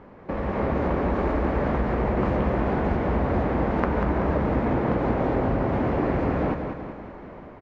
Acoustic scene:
subway station